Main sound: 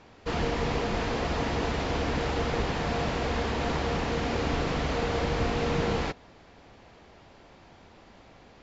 fan